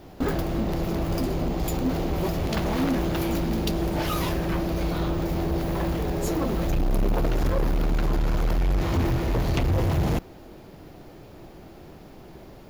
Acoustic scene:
bus